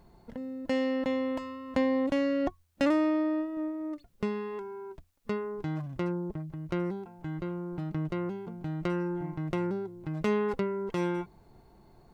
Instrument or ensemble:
acoustic guitar